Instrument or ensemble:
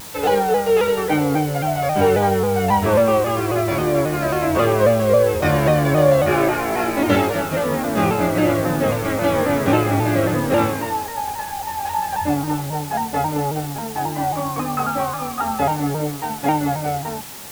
solo piano